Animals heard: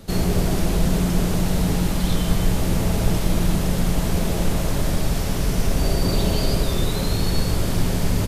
Black-throated Green Warbler, Eastern Wood pewee, Red-eyed Vireo, Winter Wren